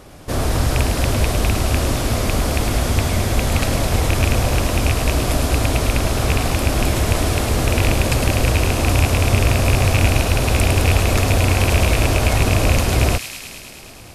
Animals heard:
Northern Cardinal